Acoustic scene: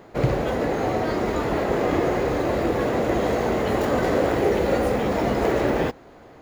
restaurant